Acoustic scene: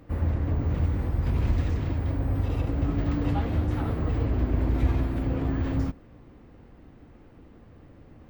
bus